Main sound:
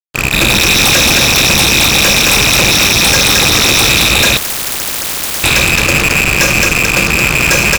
valve